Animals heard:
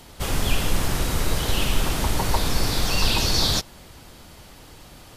Ovenbird, Red-eyed Vireo, Yellow-bellied Sapsucker